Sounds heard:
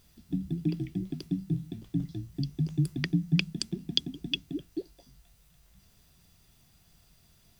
bathtub (filling or washing), gurgling, domestic sounds and home sounds, water